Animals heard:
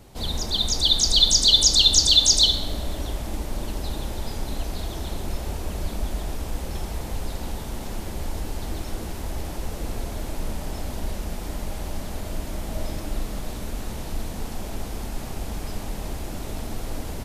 American Goldfinch, Ovenbird